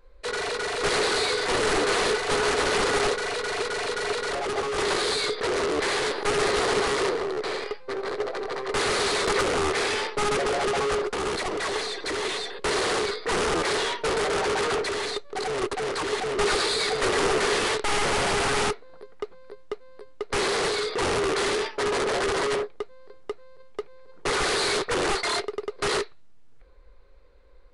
galacticpinball borked
Circuit bent miniature galactic pinball machine. Unfortunately these sounds were about as interesting as it got.